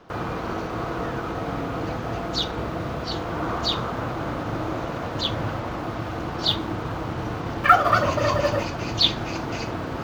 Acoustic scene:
park